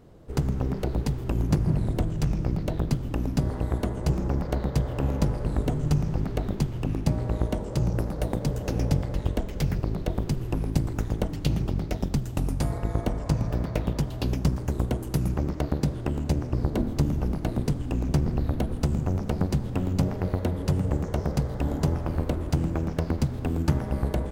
An extension to a previous track I uploaded. The battle has begun but the war isn't over yet. You can hear some congas (African drums) in the background as well.
Made using FL Studio and mostly using reFX Nexus-plugin